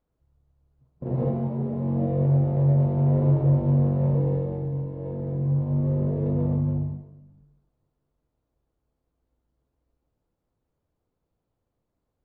Godzilla Roars
I used my violin to recreate the classic roar of Godzilla from movies.
Godzilla, Monster, Roar